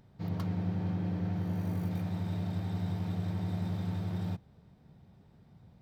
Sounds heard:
microwave